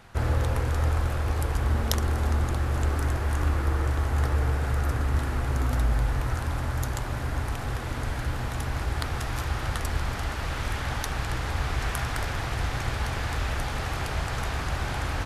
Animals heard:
American Crow